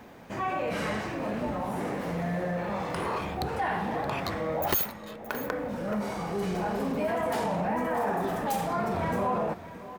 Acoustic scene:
restaurant